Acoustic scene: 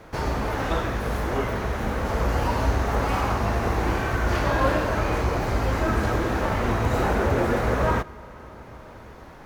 subway station